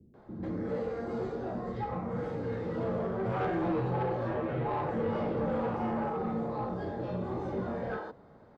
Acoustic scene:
crowded indoor